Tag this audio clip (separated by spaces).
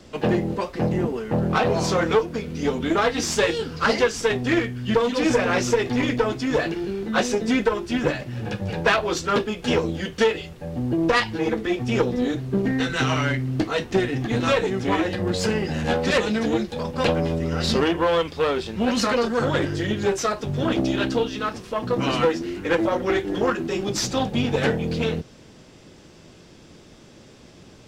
angry argument deadman erny human lofi voice